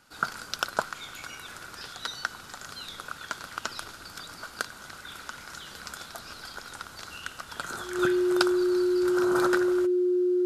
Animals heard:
Iiwi